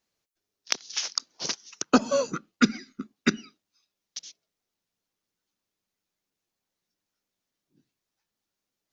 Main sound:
cough